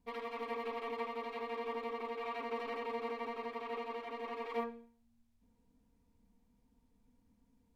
violin tremolo A#2
violin, tremolo